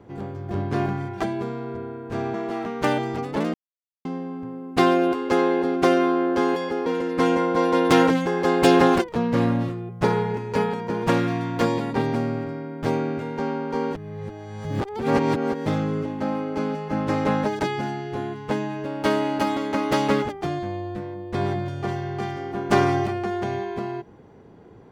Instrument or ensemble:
acoustic guitar